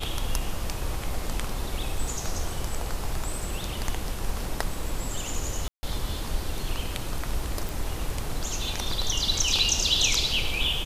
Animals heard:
Black-capped Chickadee, Ovenbird, Red-eyed Vireo, Scarlet Tanager